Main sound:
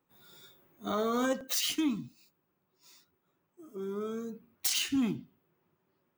sneeze